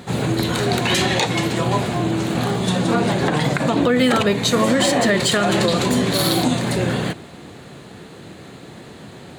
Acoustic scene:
restaurant